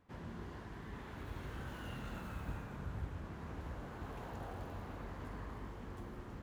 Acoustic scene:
street